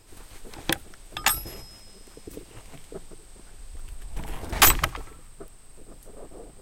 Gate to outdoor horse pen opens and closes. Gate slams shut.